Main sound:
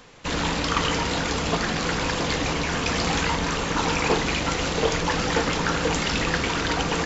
pump